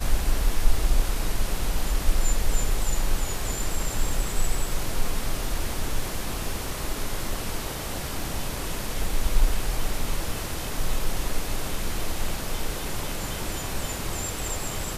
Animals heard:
Golden-crowned Kinglet, Red-breasted Nuthatch